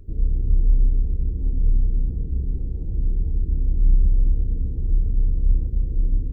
spaceship engineroom 1
Sound atmosphere of spaceship engineroom.